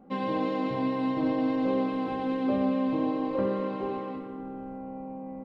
I played a little piano and added violin sound for you. Hope you like it
cinematic, emotional-music, strings, film, movie, piano-violin, classical, drama, dramatic